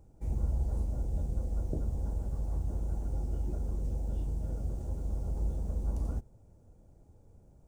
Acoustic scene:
bus